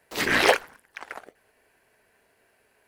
Sludge Footstep 2
Squelch, Sludge, Footstep